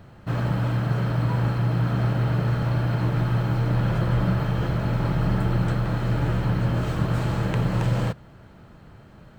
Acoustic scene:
elevator